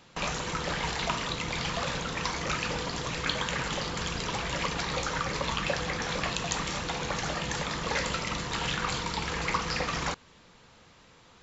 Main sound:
pump